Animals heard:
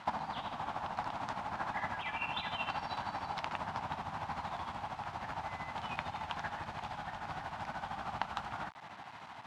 Blue-headed Vireo, Hermit Thrush, Swainson's Thrush